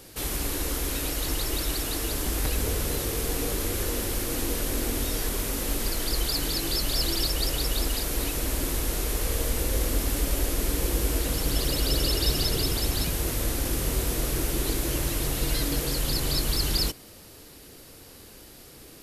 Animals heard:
Hawaii Amakihi